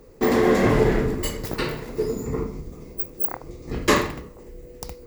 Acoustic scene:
elevator